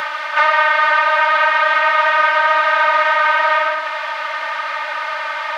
Trumpet - Dsharp4
Part of the Good-sounds dataset of monophonic instrumental sounds.
instrument::trumpet
note::Dsharp
octave::4
midi note::51
good-sounds-id::2832
Dsharp4, neumann-U87, single-note, trumpet, multisample, good-sounds